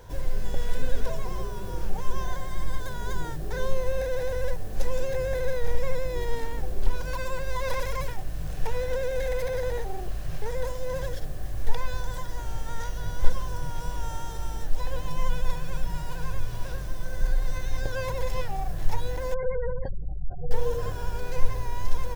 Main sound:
mosquito